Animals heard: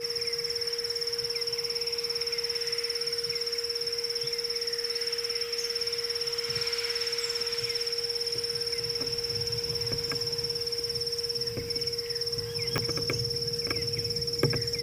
D'Arnaud's Barbet